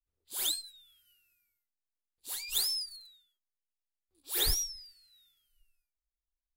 Siren Whistle 03 (3x)
Siren Whistle - effect used a lot in classic animation. Recorded with Zoom H4
silly, soundeffect, whistle